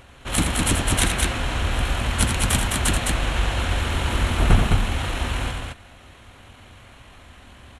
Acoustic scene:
kitchen